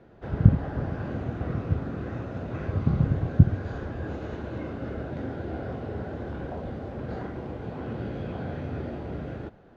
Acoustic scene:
residential area